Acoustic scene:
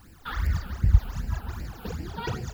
park